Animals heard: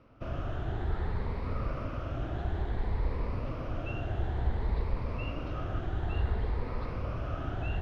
American Crow, Red-winged Blackbird